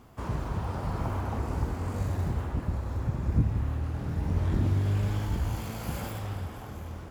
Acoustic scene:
street